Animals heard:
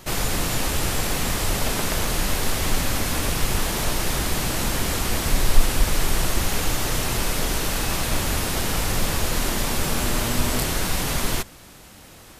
Golden-crowned Kinglet